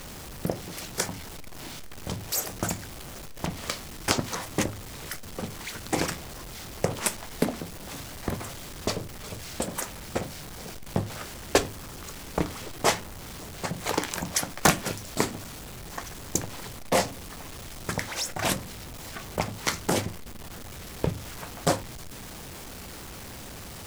concrete 12b squeakysportshoes shuffle
Shuffling on concrete: squeaky sport shoes shoes. Recorded with a ZOOM H2 in a basement of a house, normalized with Audacity.
footstep, step, steps, footsteps